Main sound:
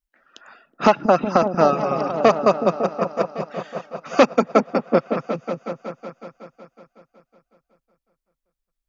laughter